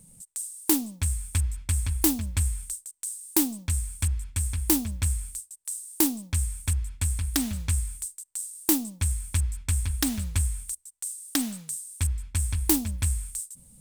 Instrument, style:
drum kit, hiphop